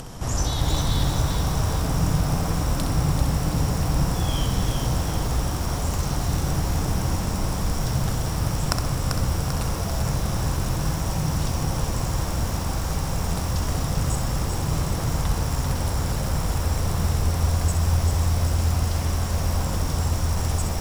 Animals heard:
Black-capped Chickadee, Blue Jay, unidentified bird